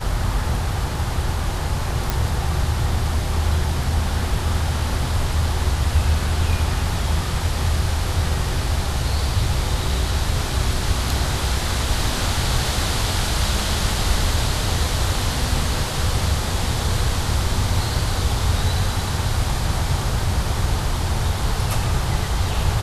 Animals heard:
Baltimore Oriole, Eastern Wood-Pewee